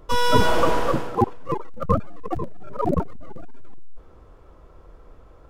Experimentation with programs that i "Rediscovered". I didn't think these "New" programs were worthy of using, but to my surprise, they are actually extremely interesting to work with!
These are really some bizarre effects that were produced with the new programs.
///////////// Enjoy!